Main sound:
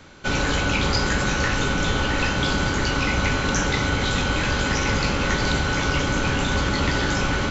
pump